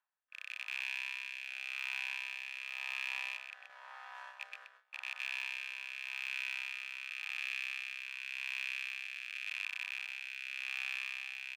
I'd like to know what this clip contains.
Scifi Microbrute 12
From the series of scifi drones from an Arturia Microbrute, Roland SP-404SX and sometimes a Casio SK-1.
drone, dronesoundtv, microbrute, sci-fi, scifi, synthesizer